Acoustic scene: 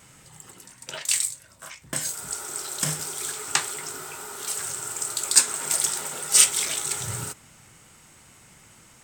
restroom